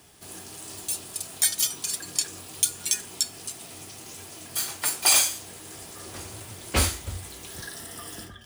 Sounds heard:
cutlery dishes, running water